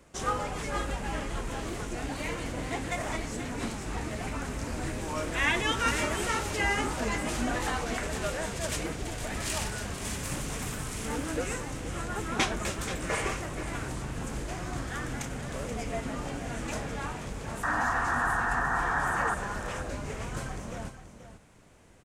220429 1835 FR FlowerMarket
Flower Market at Nice, France (binaural, please use headset for 3D effects).
The flower market is one of the place you have to visit in Nice. There, you can find flowers, of course, but also vegetables, fruits, perfumes, and many delicious food and traditional products from south-east of France.
Here, I’m walking through the market, to let you hear its typical atmosphere, with sellers, buyers from different countries, and other sounds you would normally hear in a French market.
Recorded in April 2022 with an Olympus LS-P4 and Ohrwurm 3D binaural microphones.
Fade in/out and high pass filter at 60Hz -6dB/oct applied in Audacity.
ambience, atmosphere, binaural, buyers, field-recording, flower-market, France, French, language, market, Nice, outdoor, people, sellers, soundscape, tourists, traditional, typical, vendors, voice